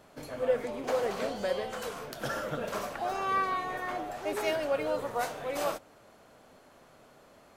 Having breakfast at the Omelettery in Austin, TX